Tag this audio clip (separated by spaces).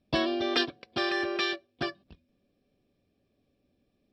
108 bpm clean funky g7th guitar strat